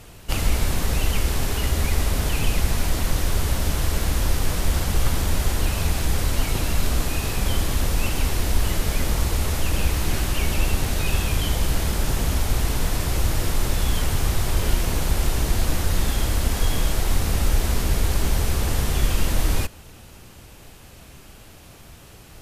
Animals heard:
American Robin, Blue Jay